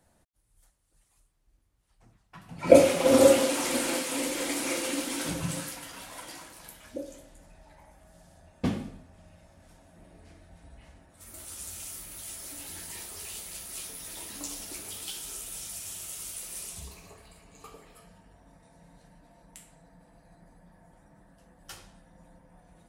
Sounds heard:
light switch, running water, toilet flushing